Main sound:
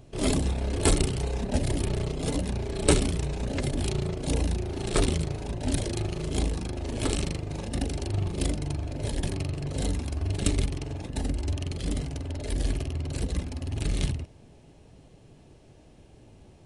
singing